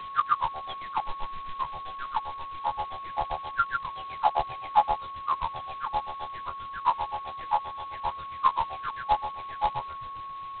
jaw harp
jaw-harp recorded on an Audio technica AT2020 USB
it's the thing Snoopy plays in the bus.
boing, bouncing, cartoon, jaw-harp, spring